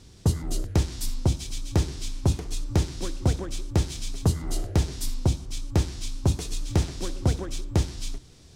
120bpm Loop P105
Processed acid-loop 120 bpm with drums and human voice